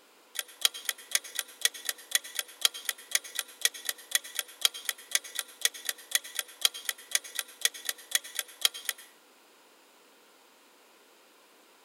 Kitchen Timer
Recording of a kitchen cooking timer. Ticking and then the ringing bell.
Kitchen, Timer, Ding, Bell